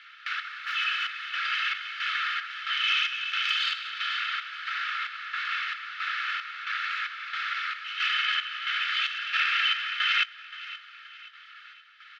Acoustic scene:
subway station